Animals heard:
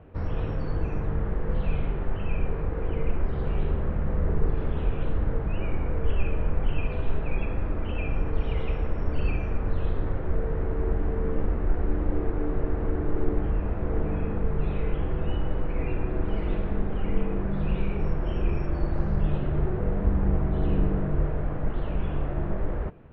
American Robin, Black-throated Green Warbler, Red-eyed Vireo